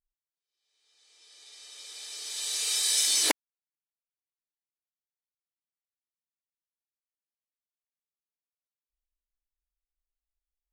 Rev Cymb 1
Reverse Cymbal
Digital Zero
reverse, cymbal